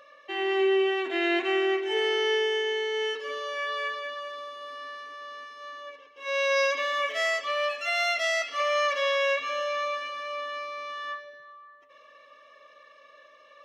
Another sad violin lick